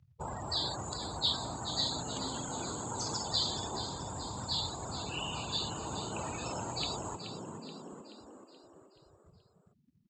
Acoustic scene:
park